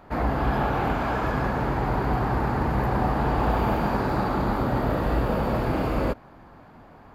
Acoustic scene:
street